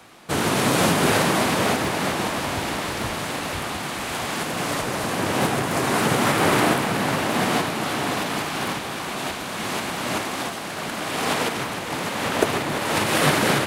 Playa Urbanova Avion El Altet
On the beach in Alicante near the airport.
Airplane, Ambience, Beach, Plane, Sea, Spain, Water, Waves